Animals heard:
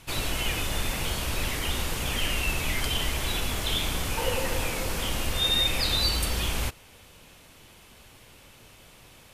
American Robin, Hermit Thrush